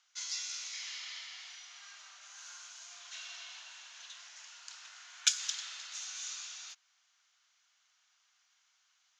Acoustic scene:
crowded indoor